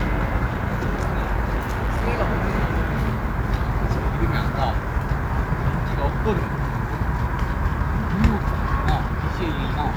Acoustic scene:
park